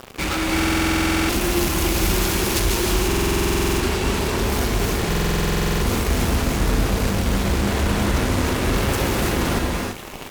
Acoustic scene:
subway